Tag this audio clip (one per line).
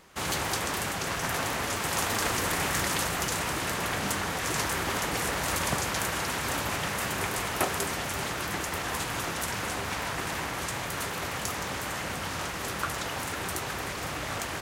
field-recording
precipitation
rain
stereo
thunder
water
xy